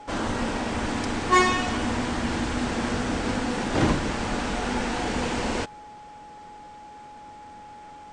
A field recording at Parliament station in Melbourne, Victoria. You can hear an Xtrapolis train depart